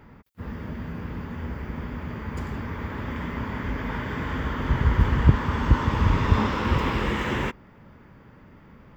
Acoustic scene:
street